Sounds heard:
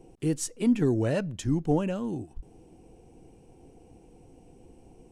human voice